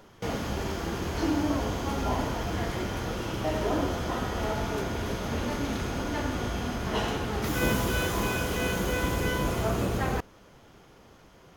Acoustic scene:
subway station